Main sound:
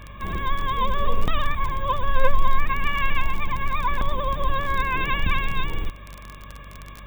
mosquito